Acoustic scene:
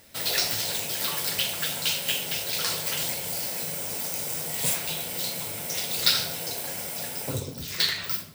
restroom